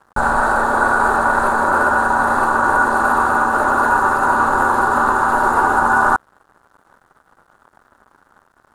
Electric trailer jack sounds like an electric winch, lift or door actuator